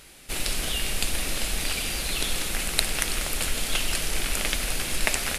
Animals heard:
Red-eyed Vireo